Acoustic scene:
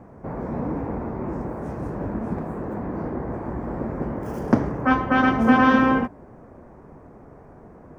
subway station